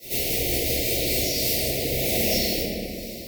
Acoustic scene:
park